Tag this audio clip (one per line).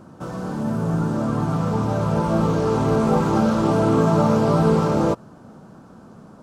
Ambient
Atmospheric
Background
Cinematic
Music
Opening
scene